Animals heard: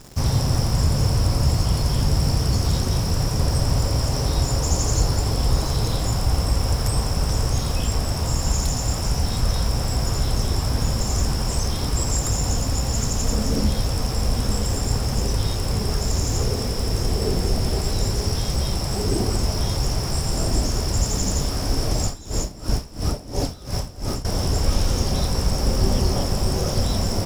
American Crow, Black-capped Chickadee